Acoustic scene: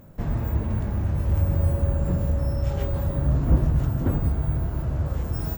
bus